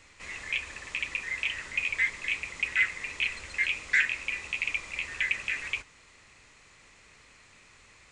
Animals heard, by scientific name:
Boana bischoffi, Sphaenorhynchus surdus